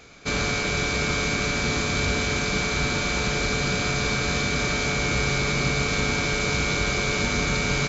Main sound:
pump